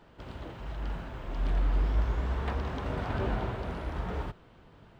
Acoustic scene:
residential area